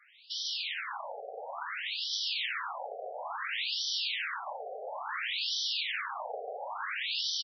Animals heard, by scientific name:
Chorthippus biguttulus